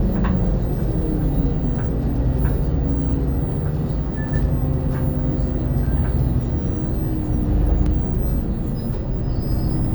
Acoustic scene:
bus